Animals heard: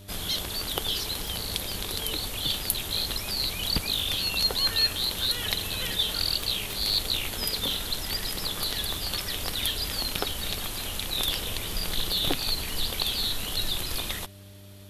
Erckel's Francolin, Eurasian Skylark, Hawaii Amakihi